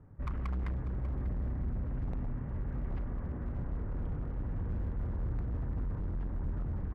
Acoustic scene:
car